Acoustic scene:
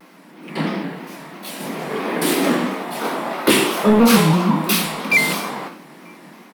elevator